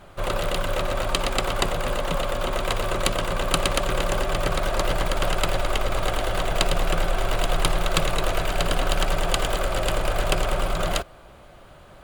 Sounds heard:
engine, mechanisms